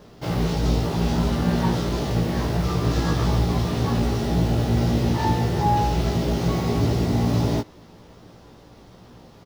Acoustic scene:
elevator